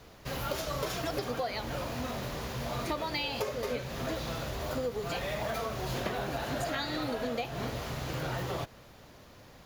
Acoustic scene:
restaurant